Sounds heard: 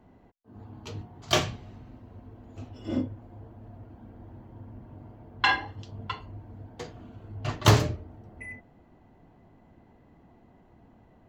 cutlery dishes, microwave